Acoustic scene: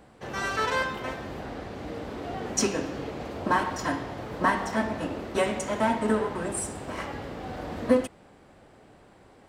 subway station